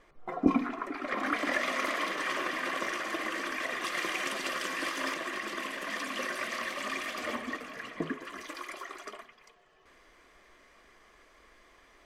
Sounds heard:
toilet flush, domestic sounds and home sounds